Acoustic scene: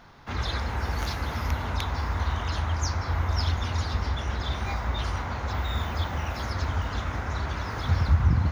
park